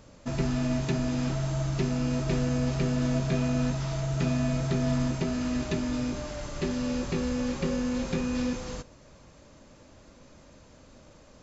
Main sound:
slide rail